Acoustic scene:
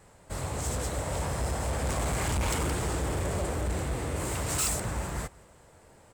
residential area